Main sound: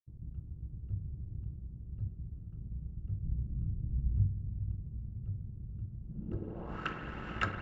valve